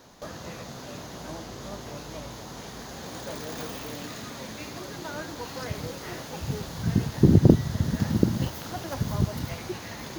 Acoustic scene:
park